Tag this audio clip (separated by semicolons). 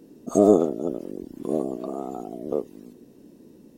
foley; human; tummy; tummy-grumble